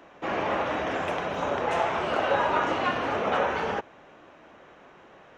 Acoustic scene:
subway station